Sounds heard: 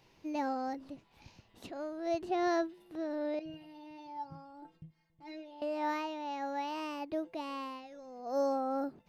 singing, human voice